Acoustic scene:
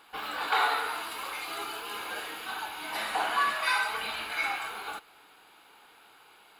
crowded indoor